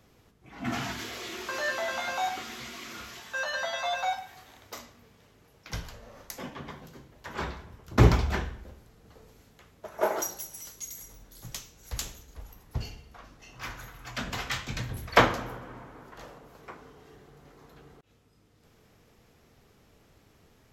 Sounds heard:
bell ringing, door open close, footsteps, keychain, toilet flushing